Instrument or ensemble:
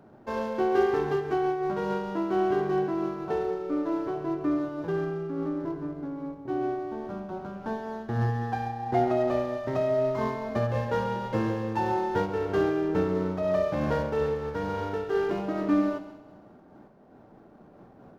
solo piano